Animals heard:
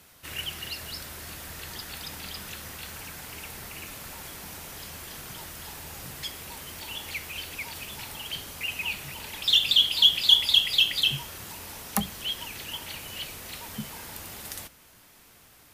Common Bulbul